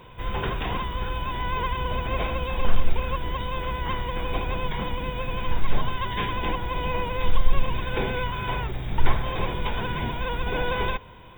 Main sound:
mosquito